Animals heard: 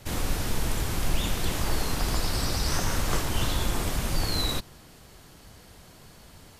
Black-throated Blue Warbler, Blue-headed Vireo